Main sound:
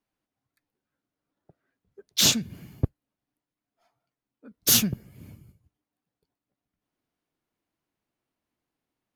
sneeze